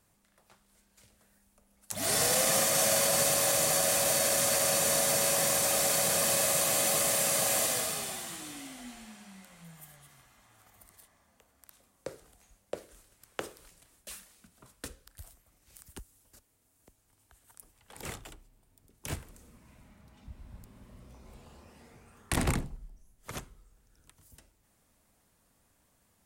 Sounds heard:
footsteps, vacuum cleaner, window open close